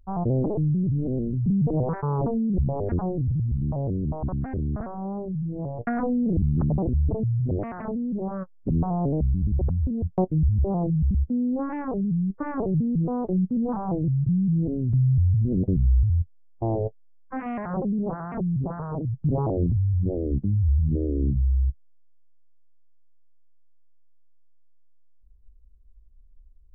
Computer Malfunction
This is a recording of me smacking keys like a mad man, while shifting the pitch and mod wheel of a midi keyboard. Enjoy.